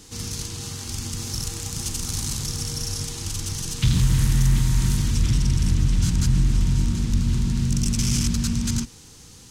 Cosmic Interference
Your spacecraft has just malfunctioned. Communication is down. You are now stranded in deep space, yet an unfamiliar interference seeps its way through your carrier. Who, or what is it?
Made using an AM Radio, AudioMulch, and Absynth5.